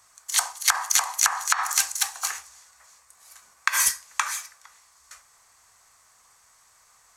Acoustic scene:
kitchen